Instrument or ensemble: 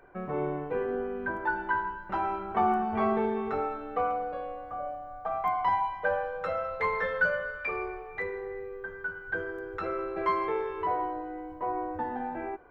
solo piano